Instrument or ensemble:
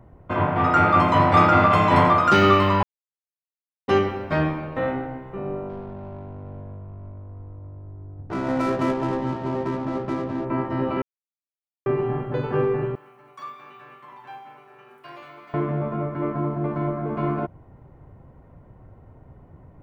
solo piano